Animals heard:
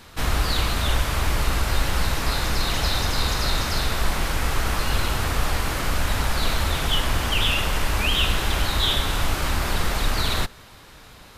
Blue-headed Vireo, Ovenbird, Scarlet Tanager